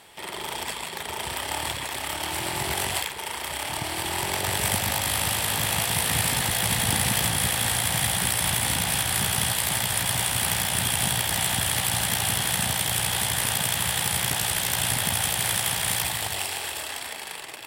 Engine Rev
A very cool revving sound that could be a car, a machine, a chainsaw, or whatever your heart wants it to be!
rev, cool, electric, revving, vehichle, motor, car